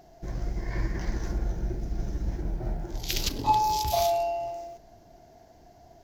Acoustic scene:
elevator